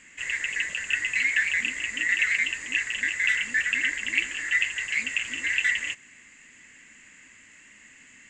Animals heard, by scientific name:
Boana bischoffi, Leptodactylus latrans, Sphaenorhynchus surdus